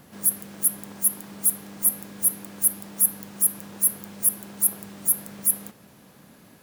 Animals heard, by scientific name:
Hexacentrus unicolor